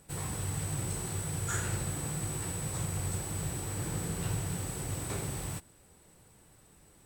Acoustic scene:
elevator